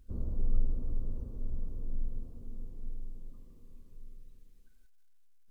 LAYERS 006 - Chrunched Church Organ Drone Pad is an extensive multisample package containing 97 samples covering C0 till C8. The key name is included in the sample name. The sound of Chrunched Church Organ Drone Pad is mainly already in the name: an ambient organ drone sound with some interesting movement and harmonies that can be played as a PAD sound in your favourite sampler. It was created using NI Kontakt 3 as well as some soft synths (Karma Synth) within Cubase and a lot of convolution (Voxengo's Pristine Space is my favourite) and other reverbs as well as NI Spectral Delay.